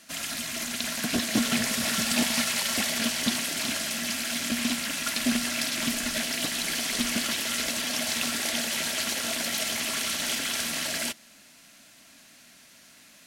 This is the sound of an old tankless toilet, ca. 1945, with a flushometer mechanism being forced to cycle water for an extended period of time after flushing. Recorded with a Zoom H1N and it's internal microphones.